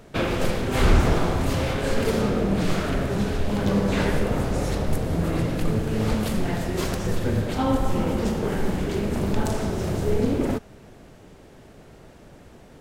art gallery
I made this recording sitting in the center of a small gallery. You can hear people chattering, the sound of the room, and a woman blowing her nose. This recording was made at Matthew Marks Gallery in New York, NY, USA on the afternoon of 25 March 2008 with a Zoom H4. Light post-production work done in Peak.
ambience, new-york-city